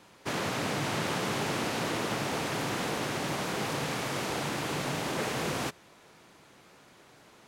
medium heavy wind gusts 2
The sound of birds and trees in strong wind gusts. Recorded using the Zoom H6 MS module.
gale, gusts, trees, windy